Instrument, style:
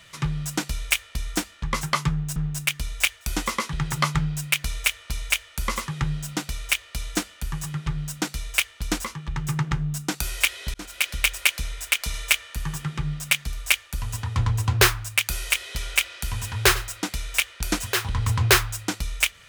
drum kit, latin